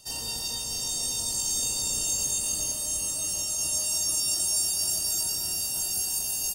santa on acid
psychedelic, sonicfire, soundeffects, weirdness